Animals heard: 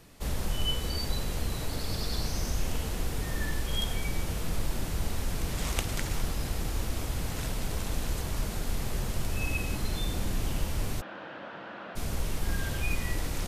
Black-throated Blue Warbler, Hermit Thrush